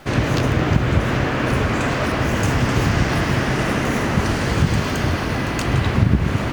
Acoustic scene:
street